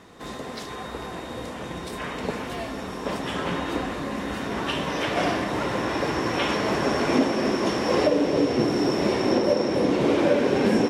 London Underground- Tower Hill tube station ambience
The general ambience of a London tube station: train arriving and departing, and plenty of people. Recorded 17th Feb 2015 at Tower Hill tube station with 4th-gen iPod touch. Edited with Audacity. Shortened version also available.
ambiance, ambience, announcement, arrive, circle, circle-line, depart, district, district-line, field-recording, london, london-underground, metro, mind-the-gap, people, station, subway, talk, tower-hill, train, tube, tube-station, tube-train, underground, voice